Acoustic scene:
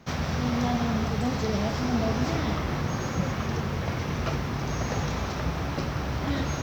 residential area